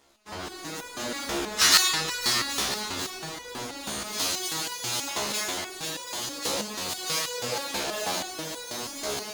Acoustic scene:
restaurant